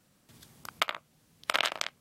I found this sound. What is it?
wood impact 12
A series of sounds made by dropping small pieces of wood.
hit, wooden, crash, impact, block, drop, wood